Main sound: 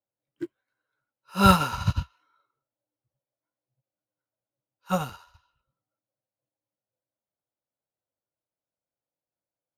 sigh